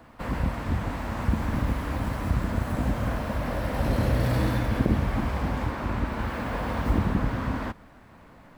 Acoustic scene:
street